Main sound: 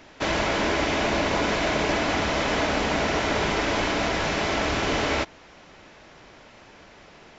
fan